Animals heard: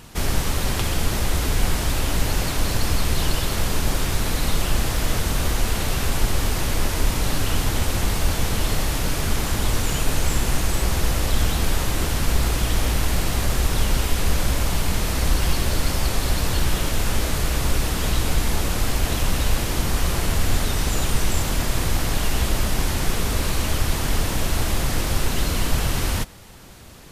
Blackburnian Warbler, Common Yellowthroat